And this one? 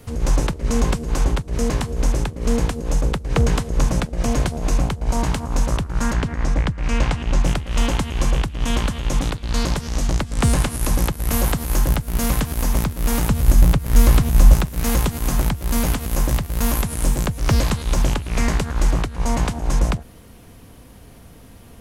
night club wave night loop by kk final
bassline-beat, club, club-beat, dance, techno, wave